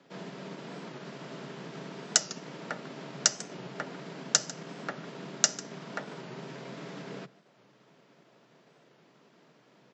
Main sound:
valve